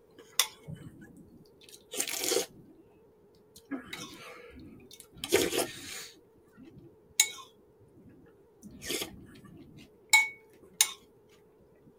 Eating slurping borscht soup at the festival
eastern, lunch, russian, food, soup, taste, dishes, slavic, bowl, beetroot, slurping, borscht, red, smak, eating, ukraine, festival, coisine, ukrainian, beet, lithuanian, european, polish, cabbage